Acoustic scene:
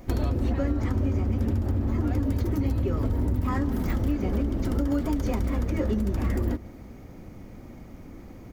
bus